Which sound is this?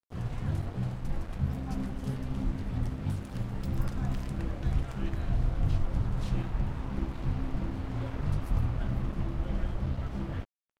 This is a recording I got sat outside a retro clothes shop on Portobello Road in London. Distant music combined with the market and people walking past creates a busy scene with the busy road that runs over the top of the market giving a nice base to fill out the recording.
Urban, Talking, Portobello-Road, Traffic, Multicultural, Market, Busy, town, London, Field-recording, Street, Portobello-Market, Portobello, Free, shops, City